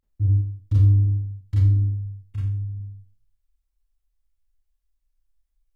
hi tom
sound created from a virtual 808 with lots of filters and compression